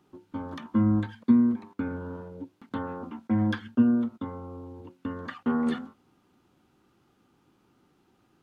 I played some of the mission impossible intro. Changed it up a bit and edited the audio. I speeded up the audio, reversed a few things and tuned down the volume.
loop, impossible, style, guitar, action, bass, mission